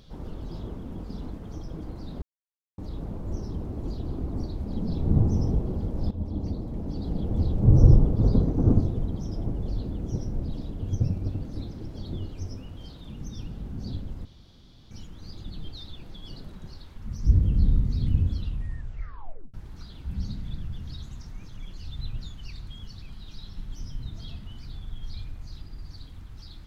birds mild rain thunder rode NT1000
Mono recording with Rode NT1000. It's done indoors, by the window, with the window open, pointing outside. In the first plane you'll have birds (Portugal), then mild rain and some far away thunder. Some thunders are closer, pretty clear and loud. Be ware for some of my movement sounds, you may need to edit.